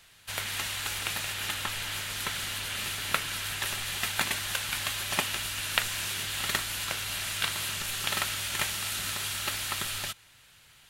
Saucepan boiling over
A saucepan (with a lid) boiling over onto a hot stove. The sound comes and goes as water jumps out of the pan onto the cooker, then evaporates away.
Kitchen, saucepan, cooking